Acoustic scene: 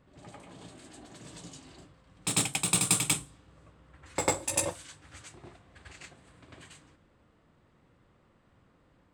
kitchen